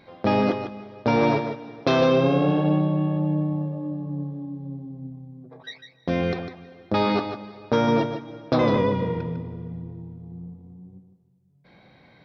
Number 89 Floyd Filtertron F Screams
Heavy reverb surf rock type of sound but with a pitch shift type of effect to really play up the vibrato/tremolo. Sorta slow and moody but trippy as well.